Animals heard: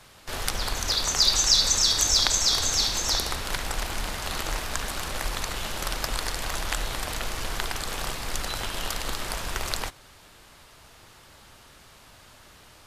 Ovenbird, Red-eyed Vireo